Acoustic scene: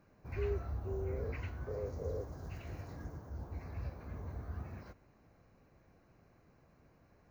park